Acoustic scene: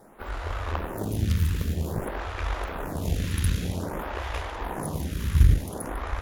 residential area